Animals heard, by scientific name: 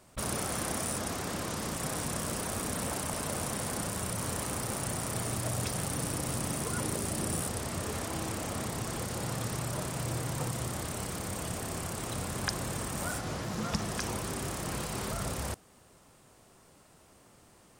Tettigettalna josei